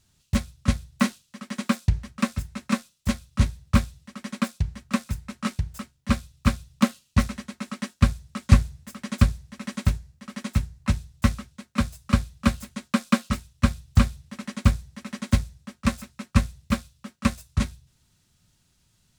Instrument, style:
drum kit, jazz